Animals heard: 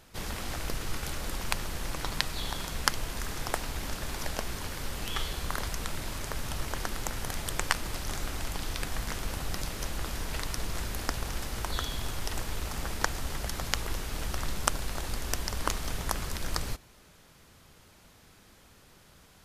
Blue-headed Vireo